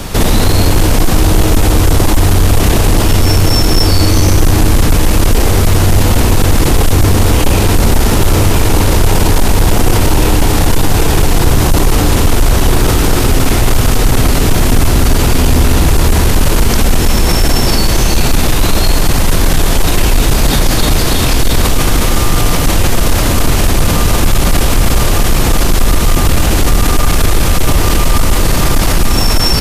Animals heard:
Black-throated Green Warbler, Eastern Wood pewee, Ovenbird